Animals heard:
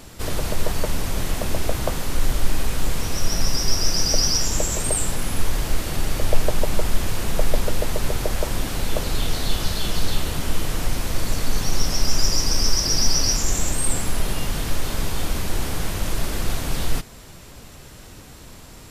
Blackburnian Warbler, Hermit Thrush, Ovenbird, Yellow-bellied Sapsucker